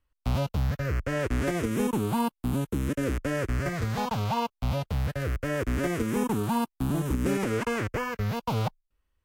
Wonderful World